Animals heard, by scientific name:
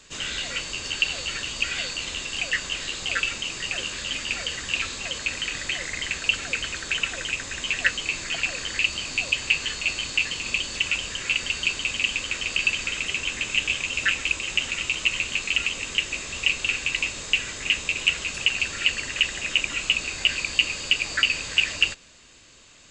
Boana bischoffi, Elachistocleis bicolor, Physalaemus cuvieri, Sphaenorhynchus surdus